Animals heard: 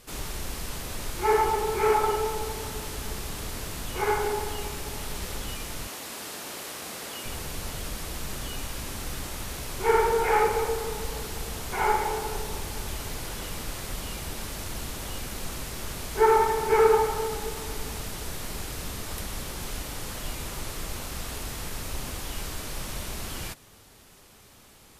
American Robin